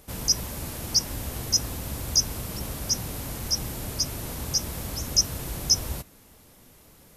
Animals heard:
White-crowned Sparrow